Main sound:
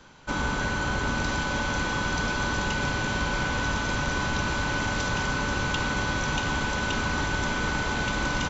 pump